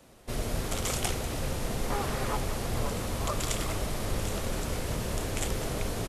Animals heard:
Canada Goose